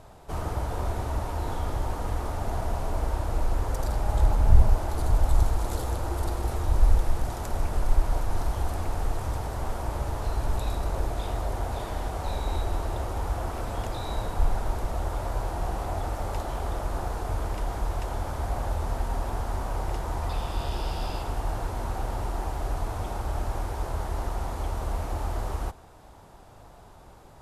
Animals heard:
unidentified bird